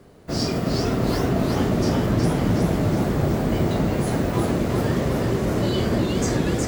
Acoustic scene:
subway